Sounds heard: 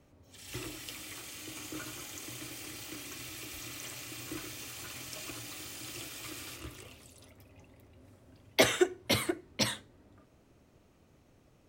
running water